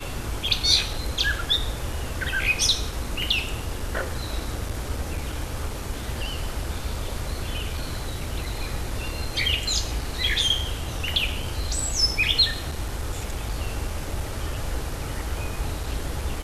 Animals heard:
Gray Catbird